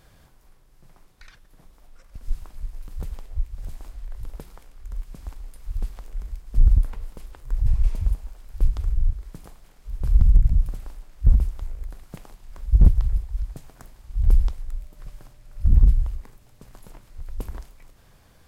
Two people walking in a hallway (no heels). Recorded with Olympus LS-100 hanging on our side near the floor. Might have some contact sound but overall not major interference.
footstep, walk, footsteps, walking, hallway